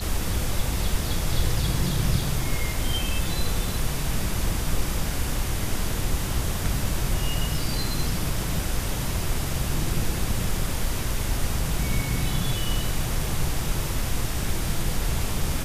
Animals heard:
Hermit Thrush, Ovenbird